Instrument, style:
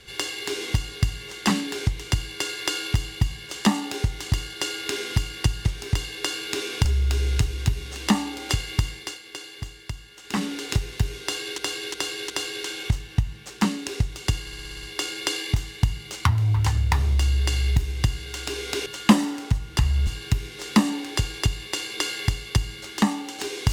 drum kit, latin